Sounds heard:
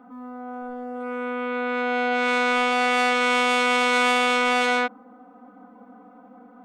brass instrument, musical instrument, music